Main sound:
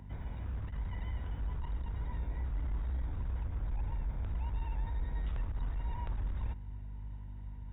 mosquito